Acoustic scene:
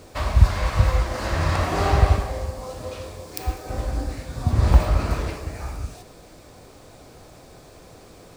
elevator